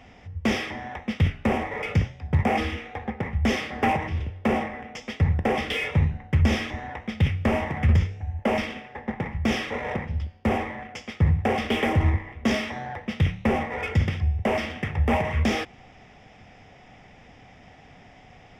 Straight drumbeat at 120 bpm programmed with Addictive drums, trashed with iZotopes Trash, processed with a combdelay in Reaktor 5 and a flanger in Logic 8.
120, bpm, comb, delay, distorted, drumloop, drumloops, fat, flange, flanger, processed, trash